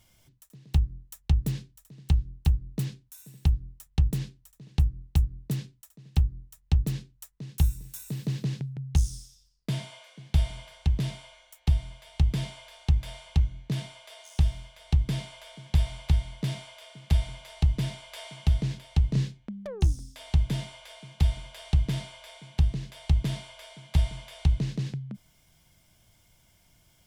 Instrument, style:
drum kit, rock